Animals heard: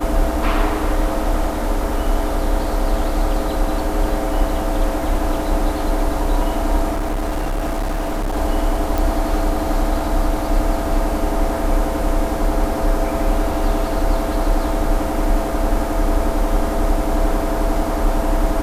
Common Yellowthroat